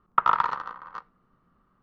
Two D6 rolling on a table